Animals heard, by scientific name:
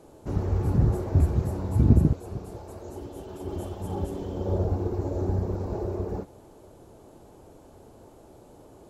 Yoyetta celis